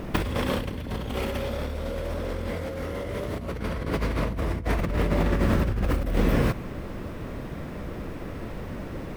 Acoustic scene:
residential area